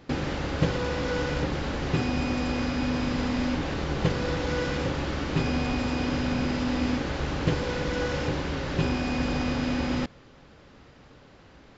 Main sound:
slide rail